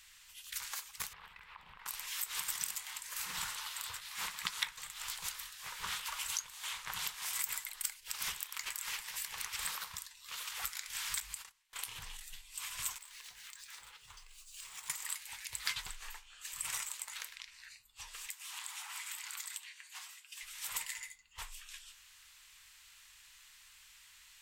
me pulling things out of a large backpack repeatedly to simulate removing some sort of item from a cloth container. recorded at my desk.